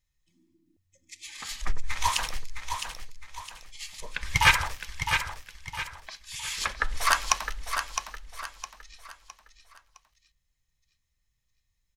Flipping a book